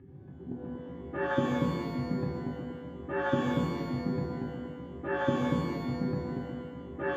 Indian Fill
A cool Indian Percussion fill at 123 BPM.
123, auxillary, beat, bpm, drum, fill, india, indian, kit, percussion, snickerdoodle